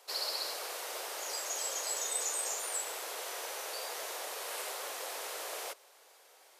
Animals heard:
Black-throated Green Warbler, Blackburnian Warbler, Hermit Thrush, Pine Warbler